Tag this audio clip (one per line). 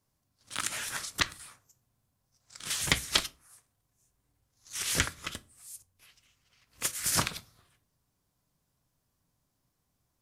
turn
page
flipping
paper
flip
turning
book
books
pages